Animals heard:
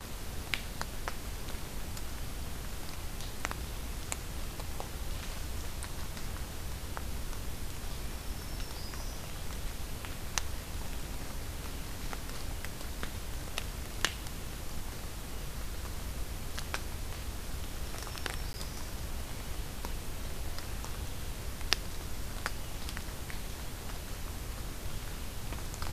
Black-throated Green Warbler